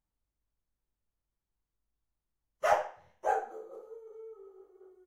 dog max whine howl bark 2
my dog in the hallway, recorded while I'm away. He's got separation anxiety, so sadly enough he vocalises his emotions. This recording is part of the process of understanding him and finally hopefully help him dealing with being alone sometimes.
recorded with a tascam DR100